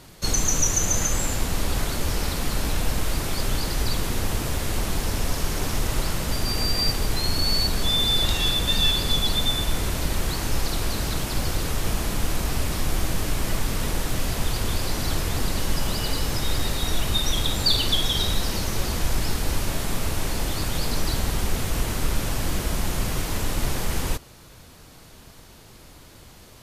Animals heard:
Canada Warbler, Common Yellowthroat, Magnolia Warbler, Northern Parula, White-throated Sparrow, Winter Wren